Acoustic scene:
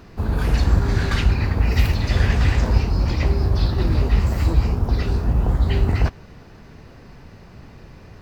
park